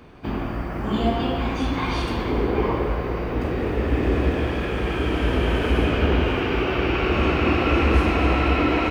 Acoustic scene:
subway station